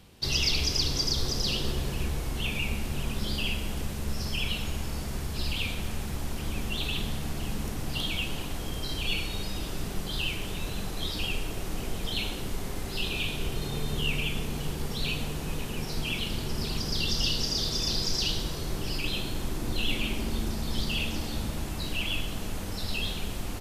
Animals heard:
Eastern Wood pewee, Hermit Thrush, Ovenbird, Red-eyed Vireo